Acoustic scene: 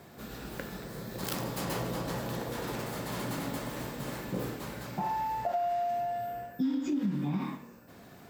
elevator